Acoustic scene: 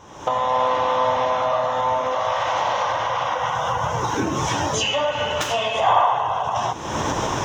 subway station